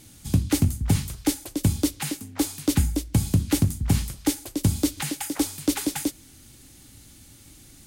Tortoise vs. Hare 160bpm
A fidgety Drum and Bass loop with a cowbell, a bunch of claps, shakers and tambourines, arranged in FL Studio, run through FL Studio's Gross Beat plugin, which was set to 1/2 speed slow, and this is what the original and the processed drumloop sound like combined.
beat, break, loop, percussion, rhythm, upbeat